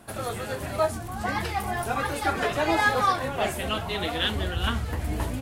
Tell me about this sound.
Tianguis (Market) Atmosphere in méxico city.
ambient, atmosphere, general-noise, market, salesman